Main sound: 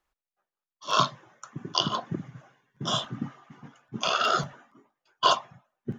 throat clearing